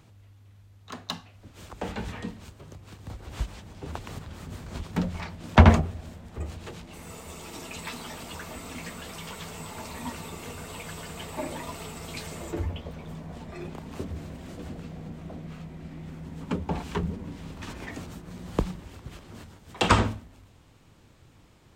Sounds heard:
door open close, light switch, running water